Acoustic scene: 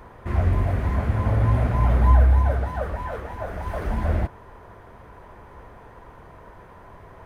bus